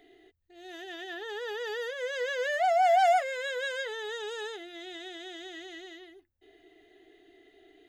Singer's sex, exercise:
female, arpeggios